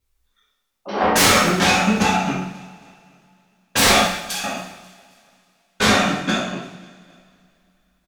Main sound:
cough